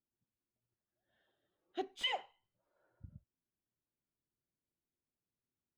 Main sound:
sneeze